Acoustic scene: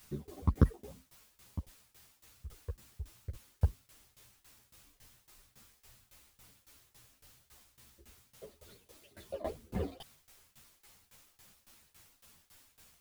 kitchen